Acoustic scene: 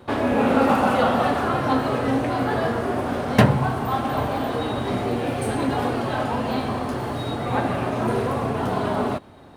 subway station